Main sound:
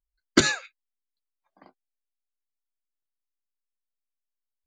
cough